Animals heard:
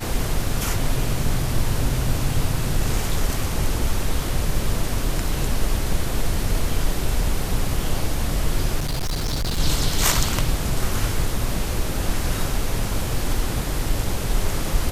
Northern Waterthrush